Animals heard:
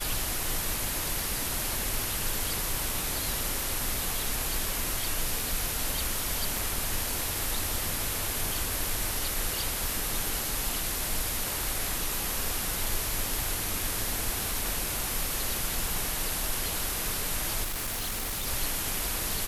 Hawaii Amakihi, House Finch